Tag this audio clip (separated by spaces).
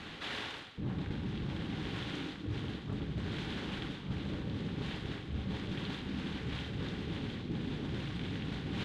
rain strike thunder thunder-storm wind